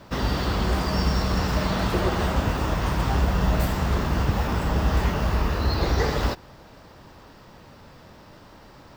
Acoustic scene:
residential area